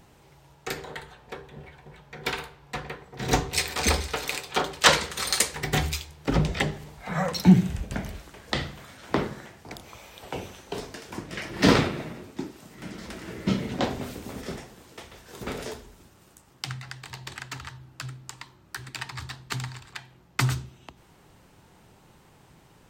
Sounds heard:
door open close, footsteps, keyboard typing, keychain